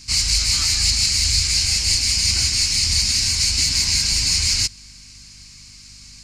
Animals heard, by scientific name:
Cicada orni